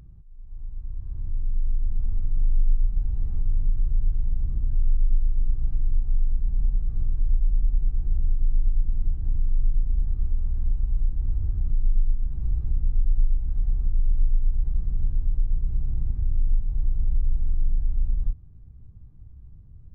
This sample is part of the "Space Machine" sample pack. 2 minutes of pure ambient deep space atmosphere. Low frequency drone.